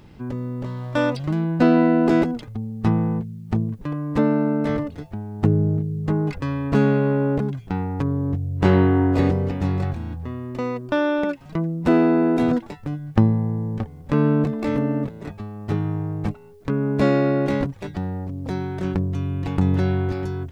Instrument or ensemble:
acoustic guitar